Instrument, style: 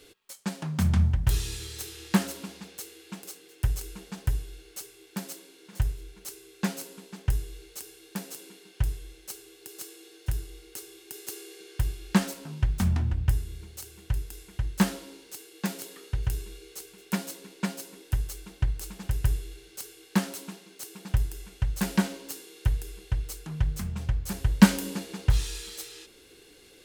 drum kit, jazz